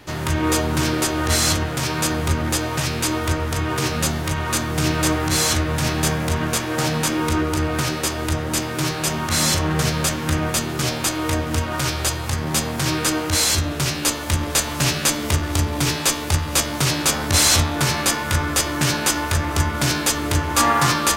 on my way
Rhytm recorded rather lofi on bad equipment and childish bontempi
harsh, lo-fi